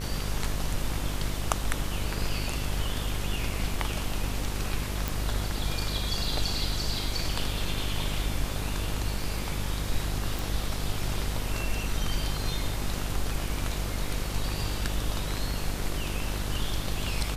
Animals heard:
Black-throated Green Warbler, Eastern Wood pewee, Hairy Woodpecker, Hermit Thrush, Ovenbird, Scarlet Tanager